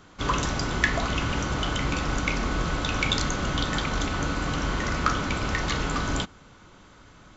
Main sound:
pump